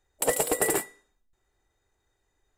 metal bowl - spinning - upside down 05
Spinning a metal bowl on a laminate counter top, with the bowl upside down.
spun, bowl, dish, spinning, countertop, laminate, metal, spin, plastic, counter-top, metallic